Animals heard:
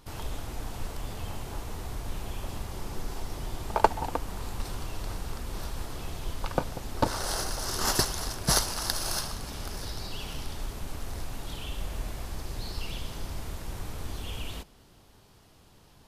Ovenbird, Red-eyed Vireo